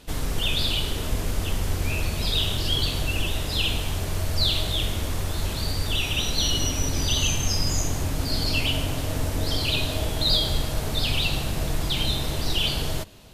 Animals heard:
Black-throated Green Warbler, Eastern Wood pewee, Red-eyed Vireo, Scarlet Tanager